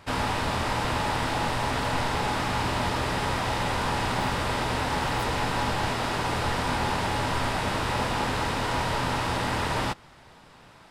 A projection booth roomtone recorded with a Tascam DR-40